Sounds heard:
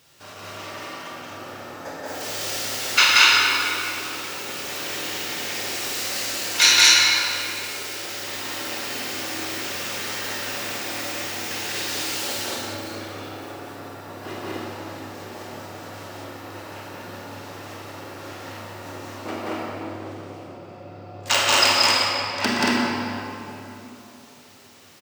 door open close, running water, toilet flushing